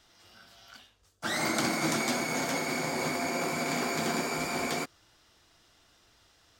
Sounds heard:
coffee machine